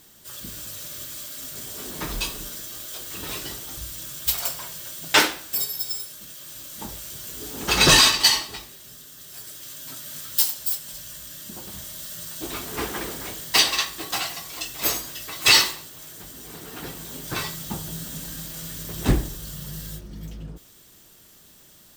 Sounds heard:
cutlery dishes, running water